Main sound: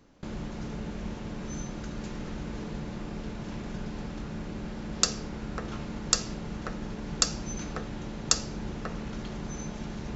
valve